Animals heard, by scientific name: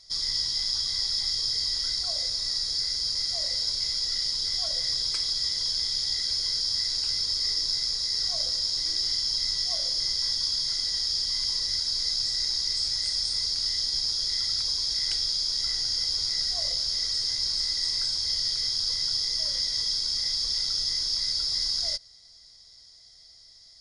Physalaemus cuvieri